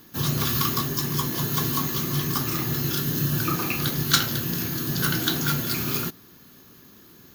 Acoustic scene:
restroom